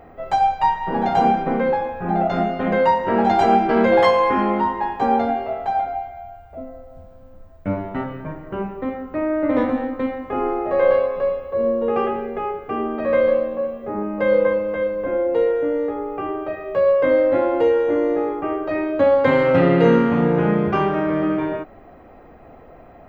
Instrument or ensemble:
solo piano